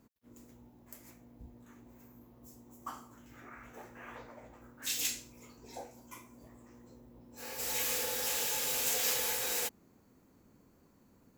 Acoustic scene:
restroom